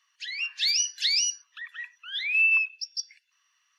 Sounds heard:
chirp and tweet, bird vocalization and bird call and bird song, bird, wild animals, animal